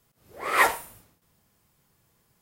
foley for my final assignment, a proyectile
bullet, proyectile, foley